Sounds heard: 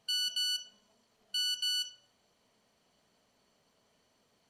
telephone, alarm